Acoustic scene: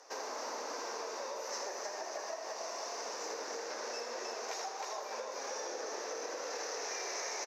street